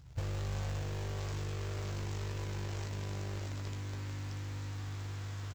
This sample pack contains eleven samples of the springs on an anglepoise desk lamp. I discovered quite by accident that the springs produced a most intriguing tone so off to the studio I went to see if they could be put to good use. The source was captured with two Josephson C42s, one aimed into the bell-shaped metal lampshade and the other one about 2cm from the spring, where I was plucking it with my fingernail. Preamp was NPNG directly into Pro Tools with final edits performed in Cool Edit Pro. There is some noise because of the extremely high gain required to accurately capture this source. What was even stranger was that I discovered my lamp is tuned almost perfectly to G! :-) Recorded at Pulsworks Audio Arts by Reid Andreae.